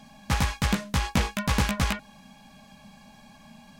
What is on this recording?
Tech Trash2 140
Some cool glitchy noise stuff I been toying with